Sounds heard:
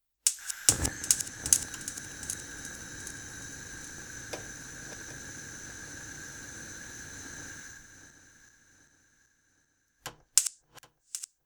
fire